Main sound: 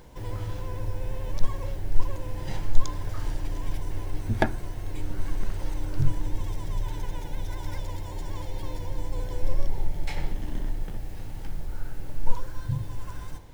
mosquito